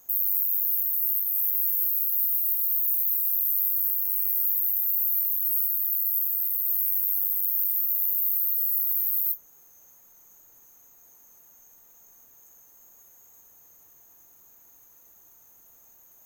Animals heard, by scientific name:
Ruspolia nitidula